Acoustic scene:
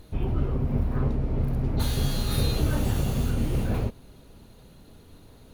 bus